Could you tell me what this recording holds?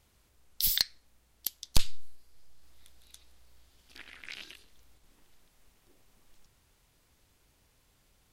Opening and drinking a soda can.